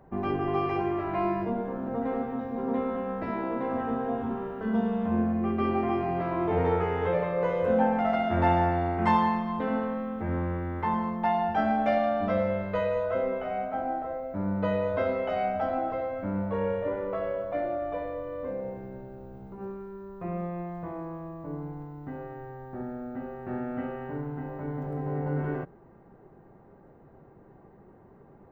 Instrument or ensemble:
solo piano